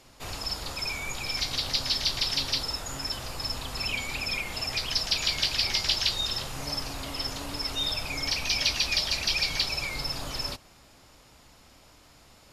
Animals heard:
Gray-backed Camaroptera, Thrush Nightingale